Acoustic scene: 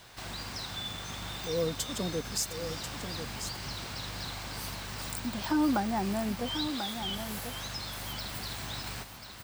park